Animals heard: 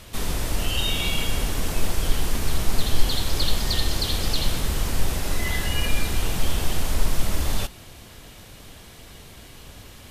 Ovenbird, Red-eyed Vireo, Wood Thrush